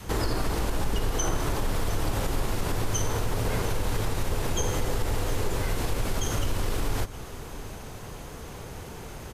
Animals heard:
Red-breasted Nuthatch, Rose-breasted Grosbeak